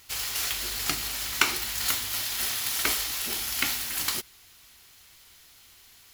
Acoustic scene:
kitchen